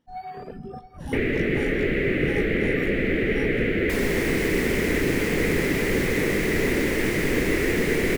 Futuristic organic effect (53)
Futuristic organic effect,sound design elements.
Effects recorded from the field of the ZOOM H6 recorder,and microphone Oktava MK-012-01,and then processed.
Sound composed of several layers, and then processed with different effect plug-ins in: Cakewalk by BandLab, Pro Tools First.
I use software to produce effects:
Ableton Live
VCV RACK 0.6.0
Pro Tools First
glitch, cinematic, abstract, morph, transition, transformer, hit, opening, moves, dark, stinger, destruction, metallic, game, organic, futuristic, drone, impact, woosh, transformation, noise